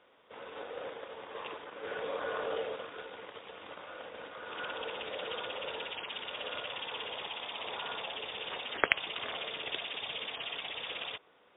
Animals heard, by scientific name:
Tettigonia cantans